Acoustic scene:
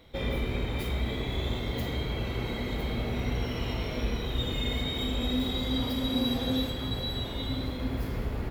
subway station